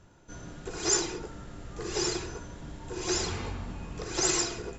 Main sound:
slide rail